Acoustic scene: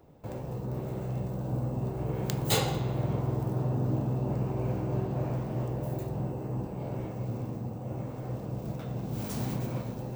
elevator